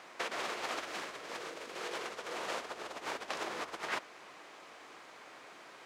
wind heavy tropical storm trees blowing close harsh +steps
heavy, storm, trees, tropical, wind